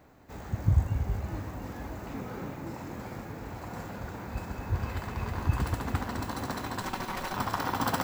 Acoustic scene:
park